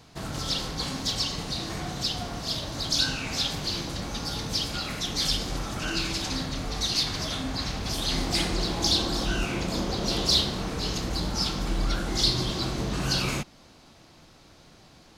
Birds traffic bells Rangoon in the morning
Early morning in Rangoon, Myanmar. Birds sing, people walk down the street, a temple bell sounds.
ambient, birds, city, Rangoon, traffic